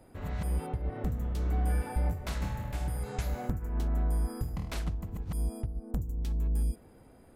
OHC 458 - Hotdog Hiphop
HipHop Synth LoFi HotDog